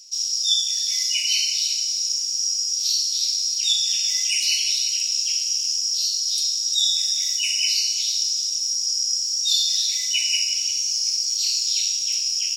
Thailand jungle day birds crickets insects echo cleaned
Thailand, insects, crickets, field-recording, day, jungle, birds